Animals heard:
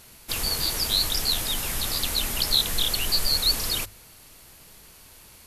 Eurasian Skylark